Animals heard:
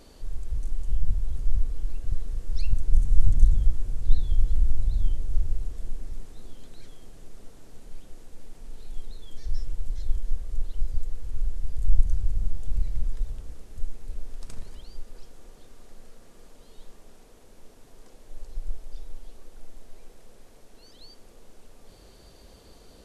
Hawaii Amakihi